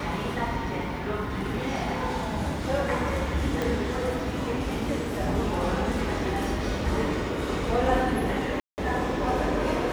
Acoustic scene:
subway station